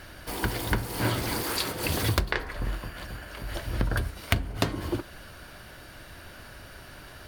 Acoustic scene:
kitchen